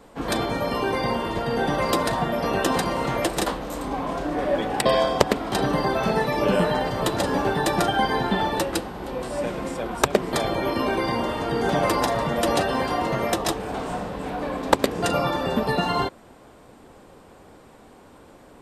Slot machine noises, clicking, spinning wheel, two guys in background talking, background music,